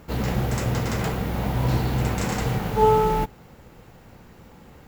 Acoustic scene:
elevator